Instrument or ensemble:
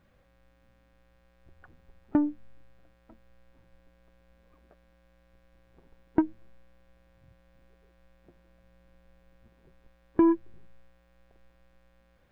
electric guitar